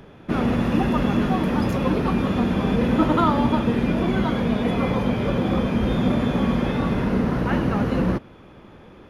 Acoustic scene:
subway station